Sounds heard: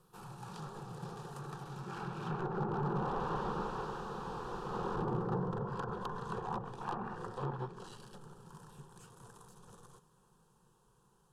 skateboard, vehicle